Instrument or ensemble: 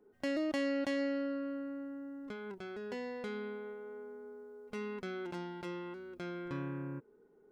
acoustic guitar